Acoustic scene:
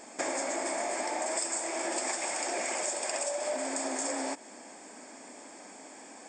bus